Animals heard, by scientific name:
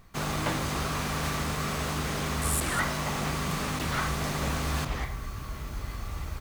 Acrometopa macropoda